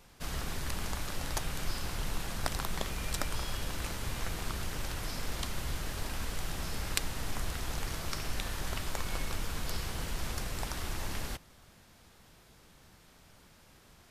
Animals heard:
Hermit Thrush